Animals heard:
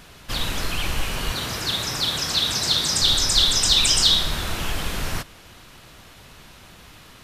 Ovenbird, Red-eyed Vireo